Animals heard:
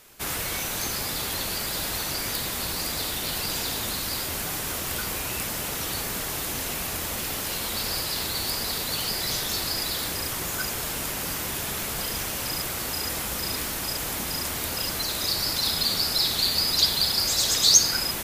Red-faced Crombec